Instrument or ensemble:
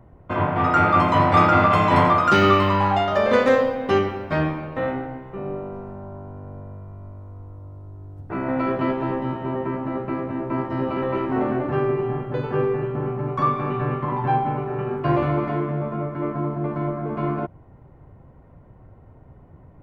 solo piano